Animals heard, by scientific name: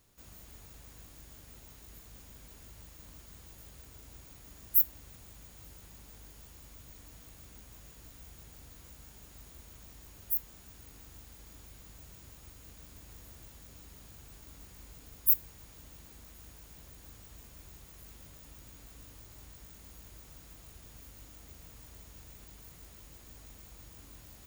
Steropleurus andalusius